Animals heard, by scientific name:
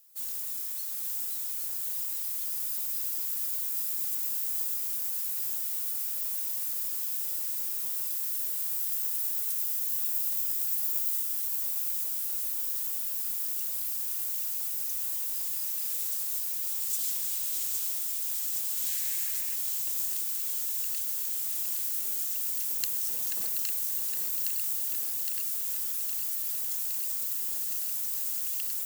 Chorthippus bornhalmi